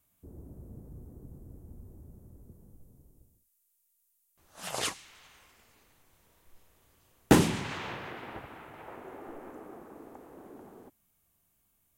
rocket launch
2 areas of processed sounds and the original sound (raw)
bang, bomb, boom, explode, explosion, firecrackers, firework, fireworks, hiss, launch, missle, pyrotechnic, rocket, rockets, war